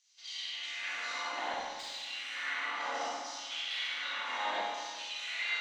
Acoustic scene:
cafe